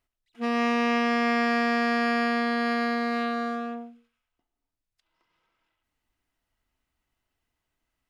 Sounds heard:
wind instrument and woodwind instrument, musical instrument, music